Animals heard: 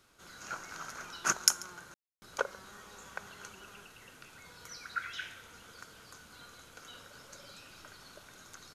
Apapane, Hawaii Amakihi, Omao